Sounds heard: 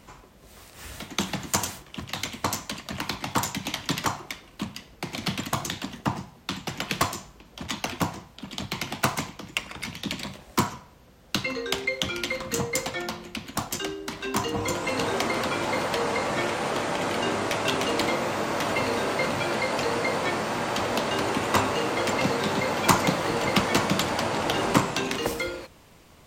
keyboard typing, phone ringing, vacuum cleaner